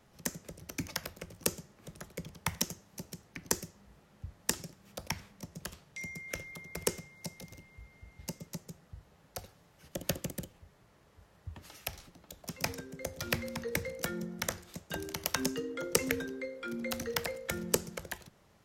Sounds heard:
keyboard typing, phone ringing